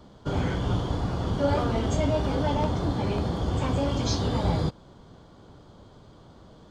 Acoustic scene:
subway